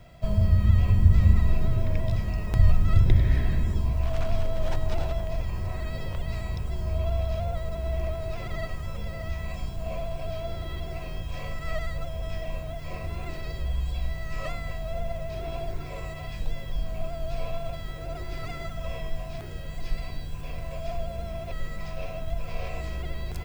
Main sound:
mosquito